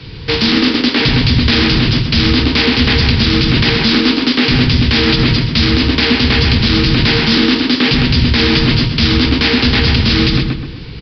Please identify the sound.
Stereo DnB (1)
Made with Yamaha MOTIF classic, mixed with Waves Platinum in ACID Pro7.0.
140BPM msec conversion = 107.14,214.29,321.43,428.57,857.14,9.333,2.333,0.583